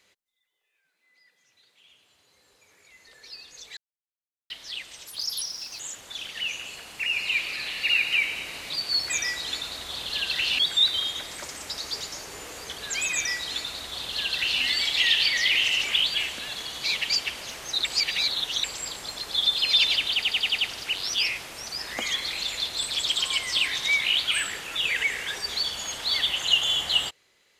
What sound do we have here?
muchty birds1
The Sound of birdsong recorded in woodland near Auchtermuchty, Fife, Scotland.
Recorded on a Sharp MD-SR40H mini disc with a Audio Technica ART25 stereo microphone
birds, birdsong, countryside, rural